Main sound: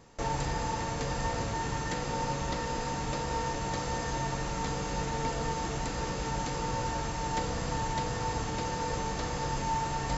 slide rail